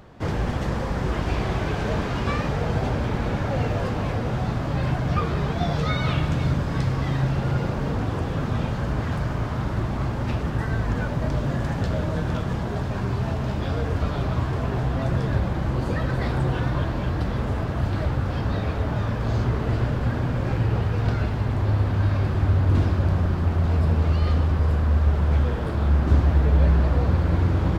outdoors street ambient traffic people jabbering and distant kids
kids, people, street